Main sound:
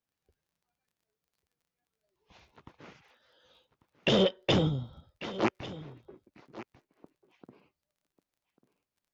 cough